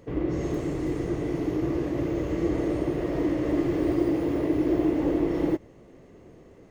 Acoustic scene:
subway